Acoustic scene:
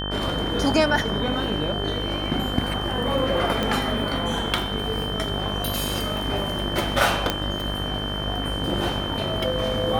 crowded indoor